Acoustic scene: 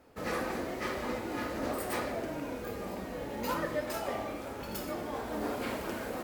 restaurant